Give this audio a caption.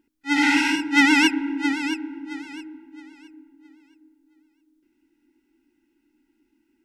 dub siren 5 1
A ghostly effect, sounds very familiar but i cant recall exactly where ive heard a sound like this before... ?